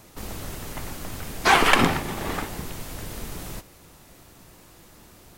Bag rustle
Picking stuff up from a bag. Recorded with an Zoom H4n.